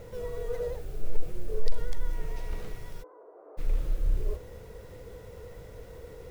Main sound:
mosquito